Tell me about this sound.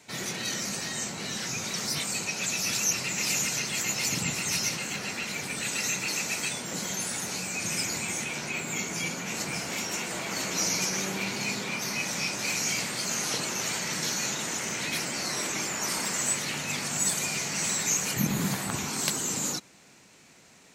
Birds at the ferry terminalsaqmukjku 2
Recorded at ferry terminal in Tsawwassen, BC, Canada. It's like Alfred Hitchcock's The Birds in there! They have a pesky starling issue. Thousands of noisy birds hanging out under the shelter of a tall metal tower -- kind of echoey sound, some wind and mic noise. Recorded with iphone on the spur of the moment cause it was so impressively noisy!
birds, chattering, field-recording, nature, noisy, starlings, traffic, wind